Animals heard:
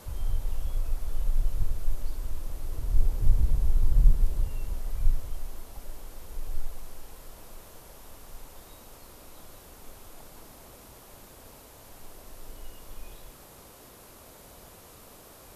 Dusky Flycatcher, Hermit Thrush